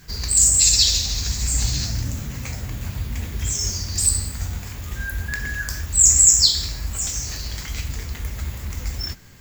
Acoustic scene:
park